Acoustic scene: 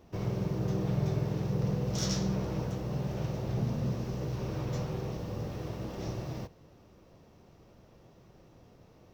elevator